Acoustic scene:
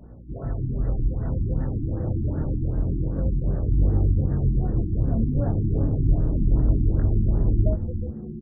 car